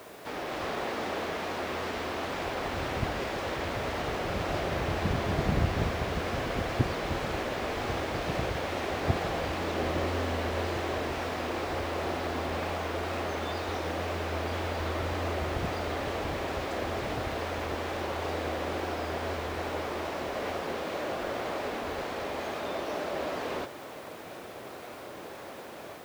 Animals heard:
American Goldfinch, Red-winged Blackbird, Song Sparrow